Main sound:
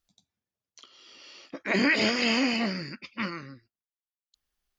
throat clearing